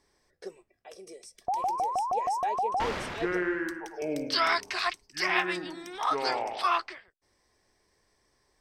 pissed off gamer
Gamer plays really old game.
Tones (chirps) generated with Audacity. Voice and explosion recorded with CA desktop mic.
TRANSCRIPT:
GAMER: Oh, come on (pressing keys)
GAME: (various shooting noises)
GAMER: I can do this, I can do this! Yes! I can
GAME: (explosion)
GAMER: do this! I ca--
GAME: GAME OVER.
GAMER: Oh god damn it, you motherf--ker!
GAME: YOU SUCK.
wait, how can old retro video games have voice acting?
anger, angry, explicit, funny, game, gamer, lets-play, mad, male, old, pissed-off, pissed-off-gamer, play, playing, rage, retro, silly, stupid, swear, swearing, swears, voice, yell, yelling